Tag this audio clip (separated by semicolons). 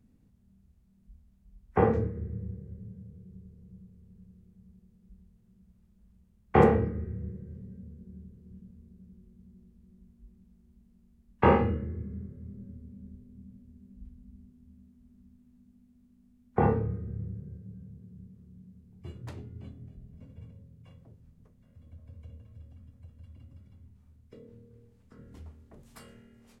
experimental; improvisation; Rode-NT4; xy-stereo; dark; small-room; upright-piano